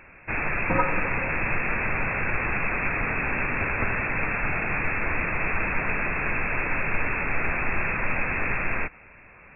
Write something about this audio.
Don't do this without experts present! The sound of a high speed bullet hitting a one centimeter hard steel plate. There were ricochettes!